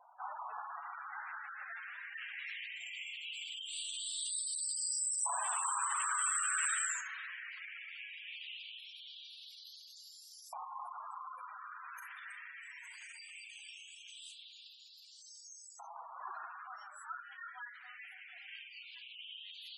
130916 General Paz y Panamericana
field-recording of a bus ride in Buenos Aires, Argentina.